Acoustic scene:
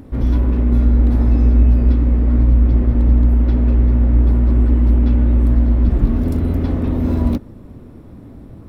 car